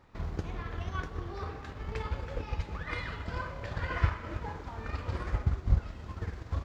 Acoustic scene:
residential area